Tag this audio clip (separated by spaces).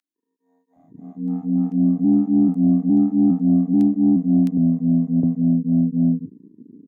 noise waves